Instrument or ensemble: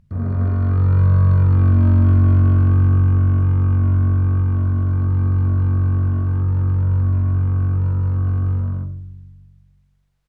contrabass